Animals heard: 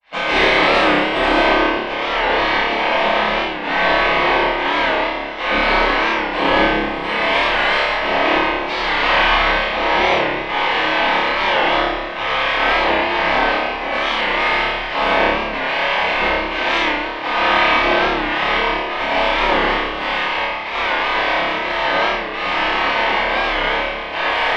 Bananaquit, White-tipped Dove